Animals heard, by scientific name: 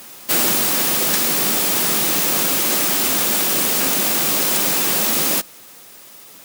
Chorthippus mollis